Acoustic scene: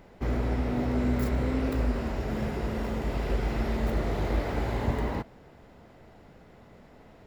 residential area